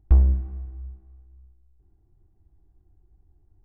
BASS RVB 1
reverb, bass